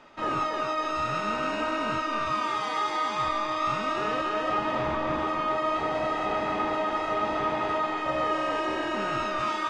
Sci Fi Growl Scream D#
A strong, aggressive electronic growl/scream.
Played on a D# note.
Created with Reaktor 6.
torment, scream, effect, futuristic, noise, freaky, synth, sound-design, sounddesign, science, strange, scary, fx, tortured, robot, growl, sfx, abstract, soundeffect, machine, weird, apocalyptic, sci-fi, digital, fiction, future, glitch, electronic, angry, mechanical